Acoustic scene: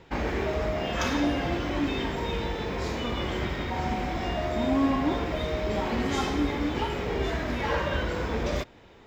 cafe